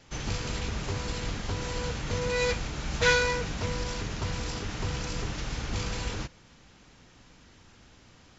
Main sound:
slide rail